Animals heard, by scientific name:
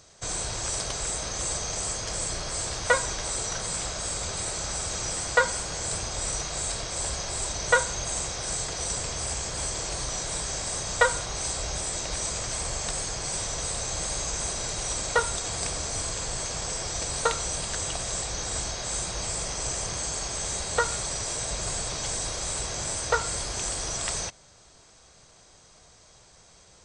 Boana faber